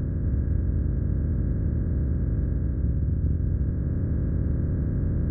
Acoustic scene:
residential area